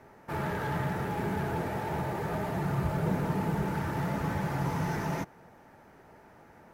Wind and windchimes recorded on mobile phone through open window. Slowed down with reverb added.
weather, wind